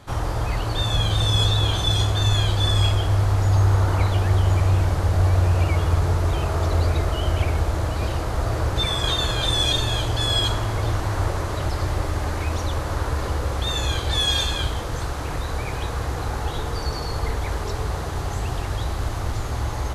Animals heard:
American Robin, Blue Jay, Gray Catbird, Red-winged Blackbird